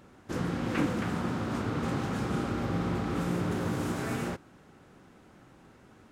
Exterior of the T pulling up, I enter, and then it pulls away with me on it. Recorded using 2 omni's spaced 1 foot apart.
subway, field-recording, boston, mbta, t, stereo, train